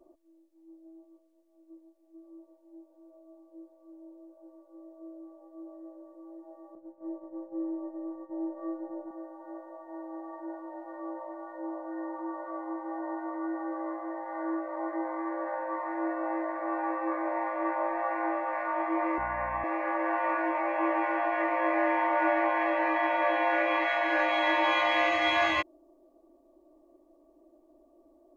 Clang Cinematic Reversed With Deep Kick (2)
Compressed version of Clang Cinematic Reversed With Deep Kick , echo on the kick.
transition, climactic, cinematic